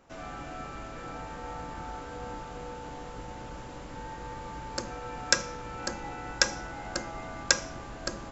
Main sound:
valve